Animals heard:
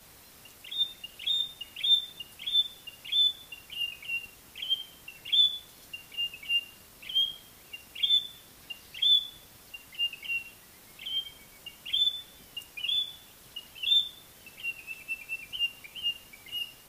White-browed Robin-Chat